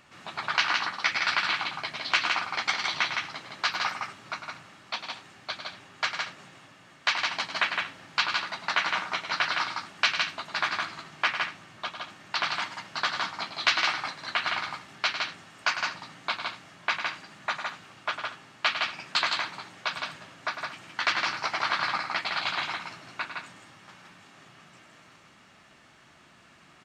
pinwheel sounds
I need a very slow propeller sound for a Vue Infinite flythrough. All windmill and prop sounds were too fast and mechanical. I created a sound by letting a fan hit and spin a pinwheel
pinwheel, propeller